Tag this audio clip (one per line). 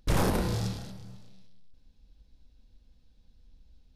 sci-fi
plasmagun
fire
shot
doom
gun
freedoom
weapon